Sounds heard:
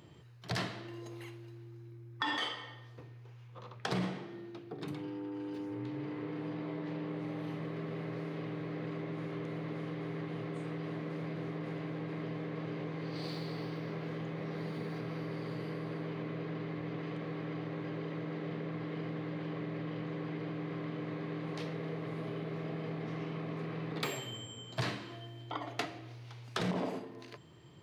cutlery dishes, microwave